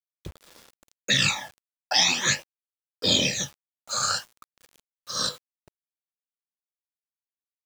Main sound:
throat clearing